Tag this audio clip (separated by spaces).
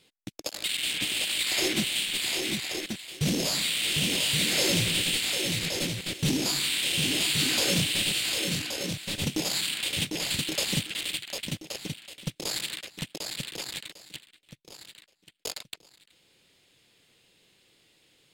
80bpm distortion noise remix